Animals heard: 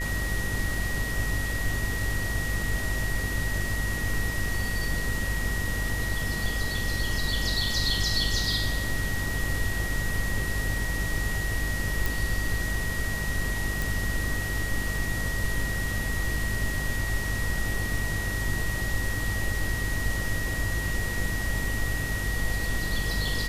Black-throated Green Warbler, Ovenbird